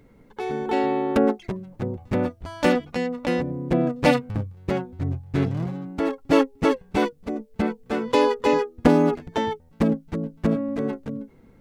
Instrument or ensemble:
acoustic guitar